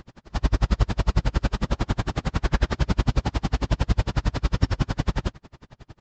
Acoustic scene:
residential area